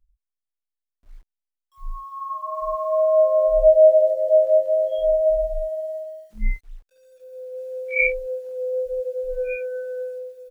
JK Pallas
Musical exploration, ambient textures.
ambient, texture